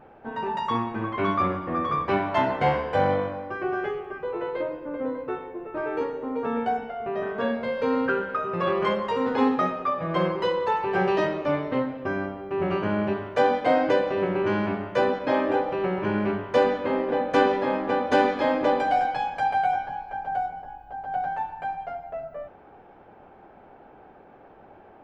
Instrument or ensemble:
solo piano